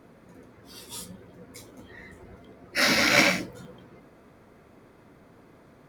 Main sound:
sniff